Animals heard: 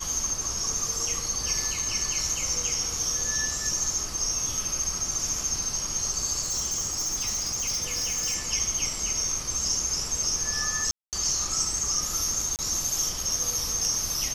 Cinereous Tinamou, Gray-fronted Dove, Great Antshrike, Undulated Tinamou, White-winged Becard